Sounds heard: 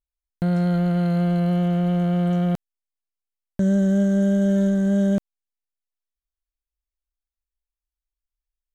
human voice